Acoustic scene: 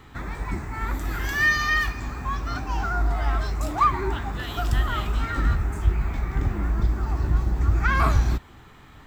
park